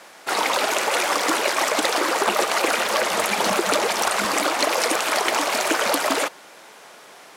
Creek in Glacier Park, Montana, USA